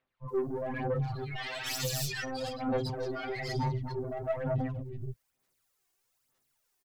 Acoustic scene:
crowded indoor